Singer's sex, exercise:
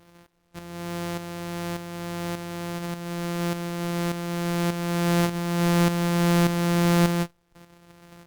female, long tones